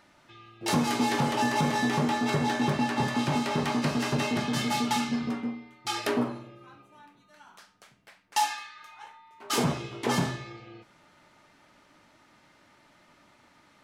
Sanchon Drum - Seoul Korea
Traditional Korean music performance (drum, voice and dance) at Sanchon, Seoul Korea.
Sony PCM D50
Korean, traditional-music, Korea, vegetarian-restaurant, dance, percussion, Sanchon, korean-language, gong, performance, drum, field-recording, costume, Seoul, South-Korea